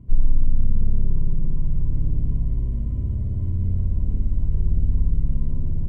LOW DRONE 004
background, ambience, drone